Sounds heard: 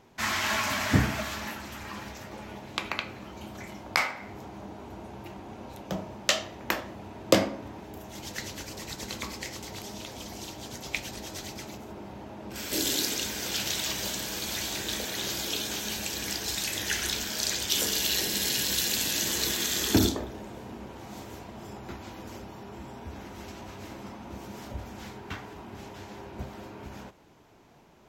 running water, toilet flushing